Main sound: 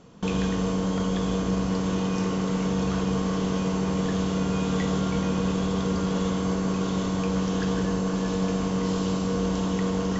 pump